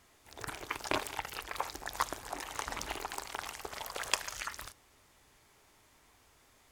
Pumpmkin Guts 1
Pumpkin Guts Squish
guts, pumpkin, squish